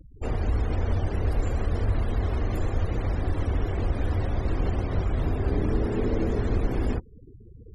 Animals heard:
Eastern Wood-Pewee